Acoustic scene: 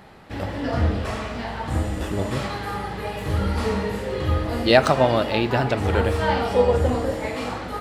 cafe